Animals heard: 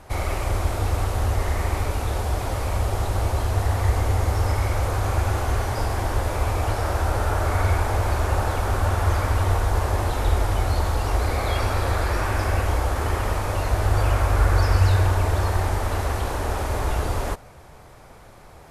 Gray Catbird